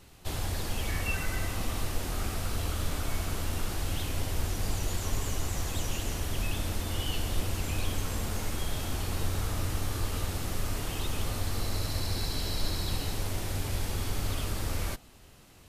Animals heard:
Black-and-white Warbler, Blackburnian Warbler, Pine Warbler, Rose-breasted Grosbeak, Wood Thrush